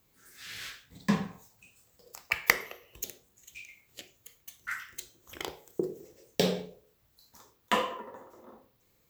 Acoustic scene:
restroom